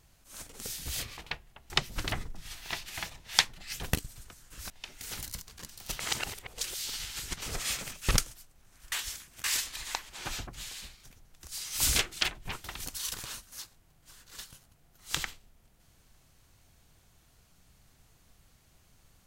Leafing through papers
Leafing through some papers.